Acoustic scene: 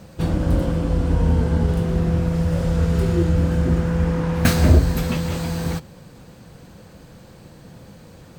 bus